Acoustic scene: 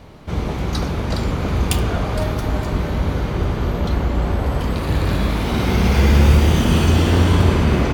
residential area